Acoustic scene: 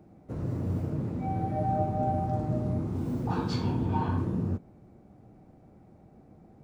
elevator